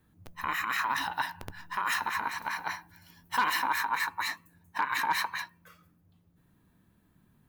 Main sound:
laughter